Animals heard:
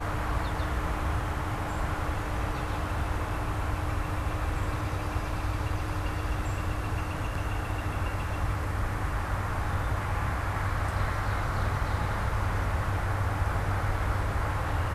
American Goldfinch, Northern Flicker